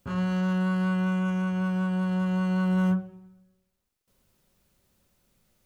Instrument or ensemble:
contrabass